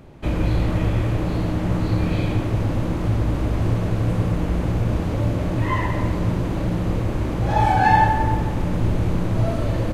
MTA TrainArrive StationAmb
Subway train arrives at station and station ambience